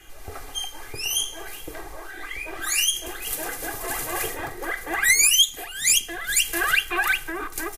Goui-gouis 2
My Guinea pigs...
pigs, guinea